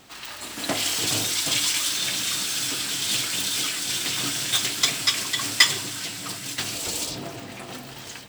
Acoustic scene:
kitchen